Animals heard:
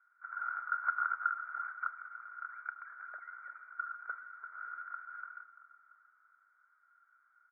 Apapane, Iiwi